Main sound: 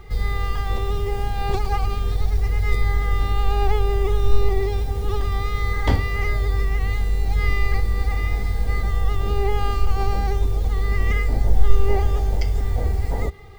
mosquito